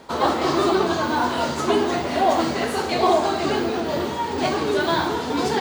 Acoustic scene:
cafe